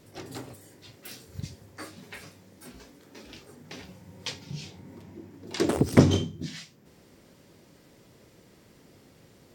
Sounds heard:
door open close, footsteps, window open close